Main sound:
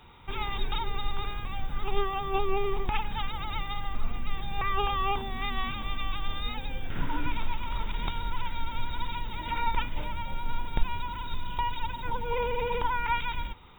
mosquito